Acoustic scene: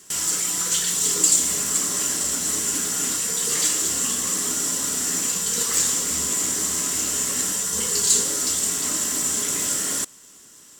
restroom